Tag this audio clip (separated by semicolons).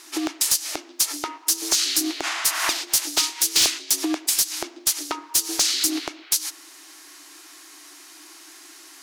124bpm; loop; techno; tech-house